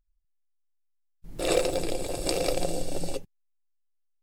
Slurping through straw